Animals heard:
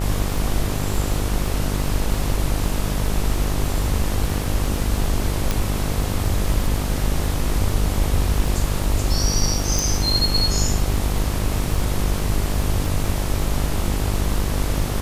Black-throated Green Warbler